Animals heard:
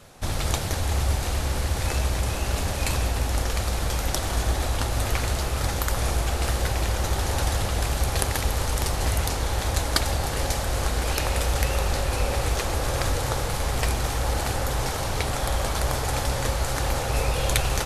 Tufted Titmouse, unidentified bird